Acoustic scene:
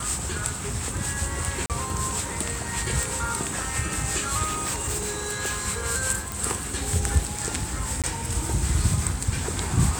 residential area